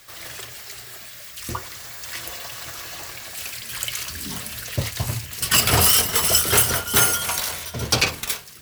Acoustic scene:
kitchen